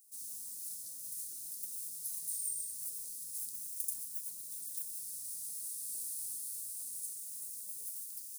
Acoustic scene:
subway station